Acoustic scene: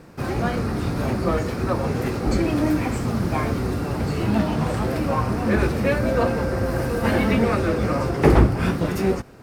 subway